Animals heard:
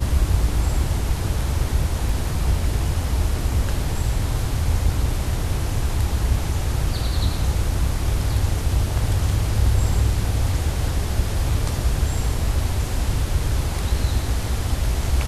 American Goldfinch, unidentified bird